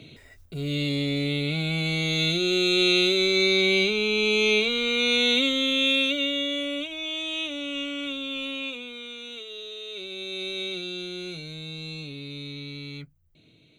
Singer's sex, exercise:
male, scales